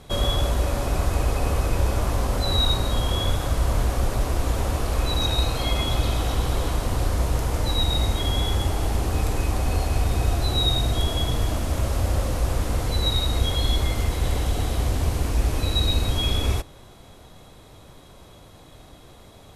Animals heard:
Black-capped Chickadee